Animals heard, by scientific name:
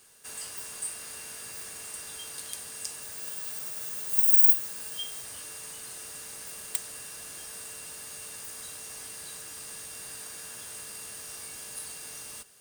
Poecilimon jonicus